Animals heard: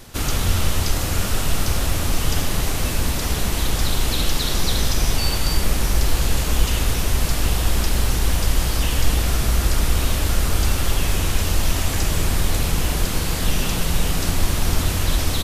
Black-throated Green Warbler, Eastern Chipmunk, Ovenbird, Red-eyed Vireo